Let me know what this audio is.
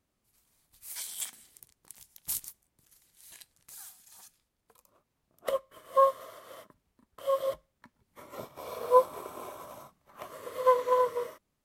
Pushing The Straw
A fresh straw being pushed into a soft drink cup and scraping along the plastic lid.
One of the few sounds that give me goosebumps on my arms ...
Cola, Straw, Food, Fast, Drink, Cup, Soft, Painful, Coke